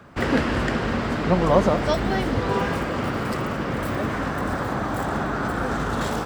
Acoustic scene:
street